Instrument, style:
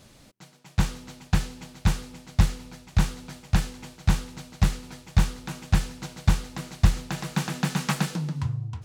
drum kit, rock